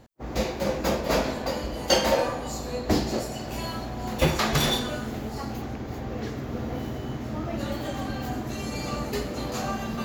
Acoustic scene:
cafe